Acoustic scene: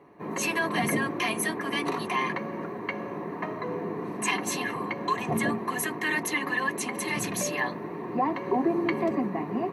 car